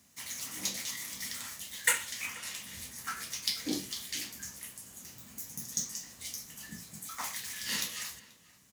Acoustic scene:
restroom